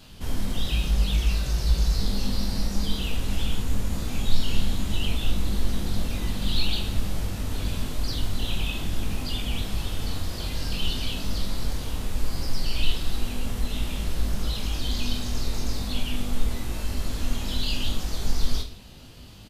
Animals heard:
Black-and-white Warbler, Black-throated Blue Warbler, Ovenbird, Red-eyed Vireo